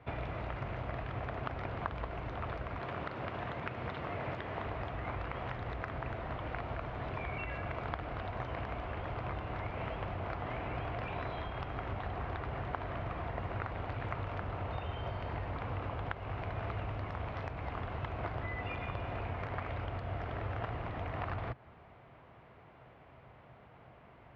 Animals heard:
Northern Cardinal, Wood Thrush